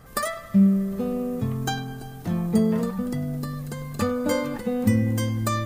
melancholy melody 11-9-21
It's a melancholy melody.
F G Am with improvisation on top.